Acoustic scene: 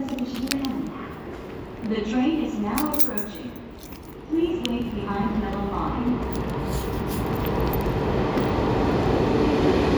subway station